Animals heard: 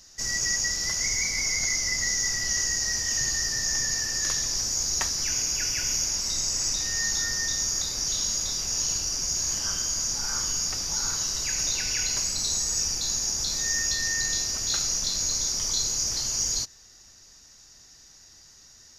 Buff-breasted Wren, Rufous-fronted Antthrush, White-flanked Antwren